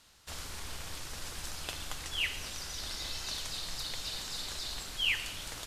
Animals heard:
Ovenbird, Red-eyed Vireo, Veery, Wood Thrush